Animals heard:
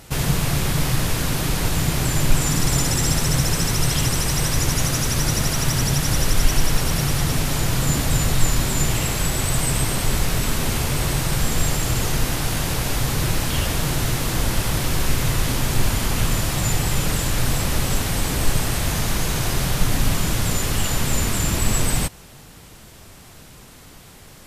Golden-crowned Kinglet, Red-breasted Nuthatch, Western Tanager